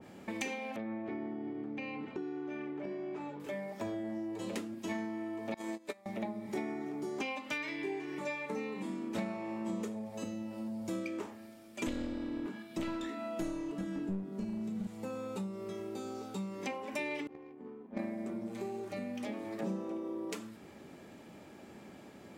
Untitled jam
Uneek guitar experiments created by Andrew Thackray
Guitar, instrumental, strings